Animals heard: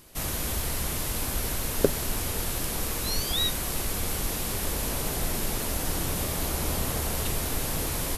Hawaii Amakihi